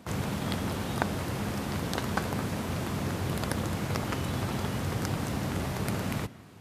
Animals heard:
Hermit Thrush